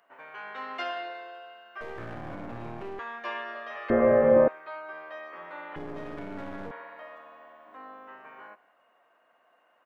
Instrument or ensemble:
solo piano